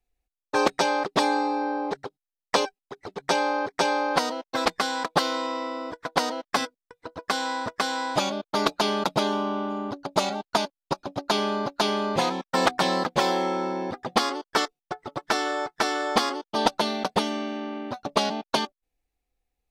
Song1 GUITAR Fa 4:4 120bpms
Chord, Guitar, rythm